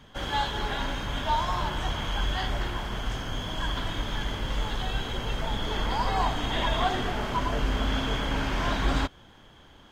direct sound recording, computer and my DIY Mic, summer night back to my place
ambient, field-recording, movie-sound, nature, night